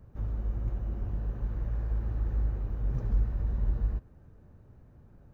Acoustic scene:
car